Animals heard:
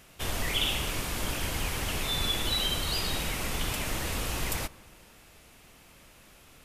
American Robin, Hermit Thrush